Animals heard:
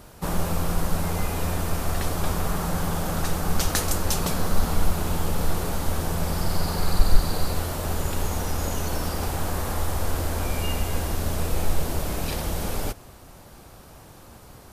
Brown Creeper, Pine Warbler, Wood Thrush